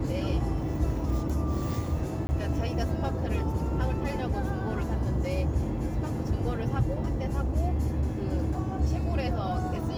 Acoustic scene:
car